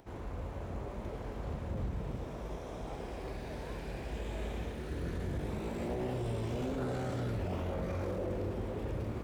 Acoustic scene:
street